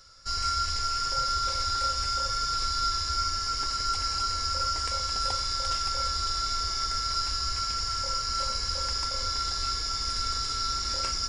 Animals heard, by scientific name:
Boana lundii